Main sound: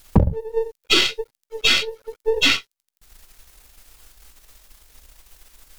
sniff